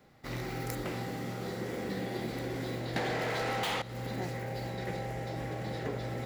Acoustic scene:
cafe